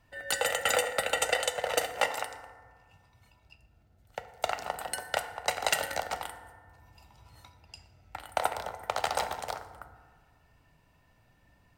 This audio plays dog food poured into a bowl.
Food, Kibble